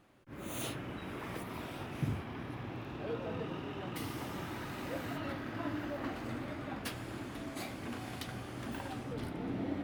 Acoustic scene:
street